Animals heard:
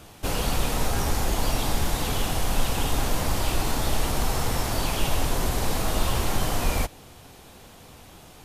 Black-throated Green Warbler, Brown Creeper, Red-eyed Vireo